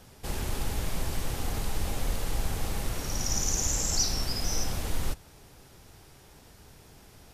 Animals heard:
Black-throated Green Warbler, Northern Parula